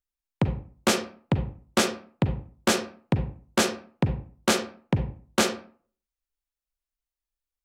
133-old-dmachine-straight
drum machine styled loop 133bpm
drummachine, drum